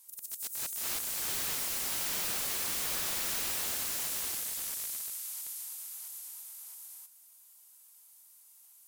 spin out
sweep, spot, fx